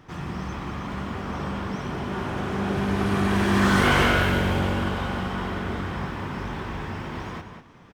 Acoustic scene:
street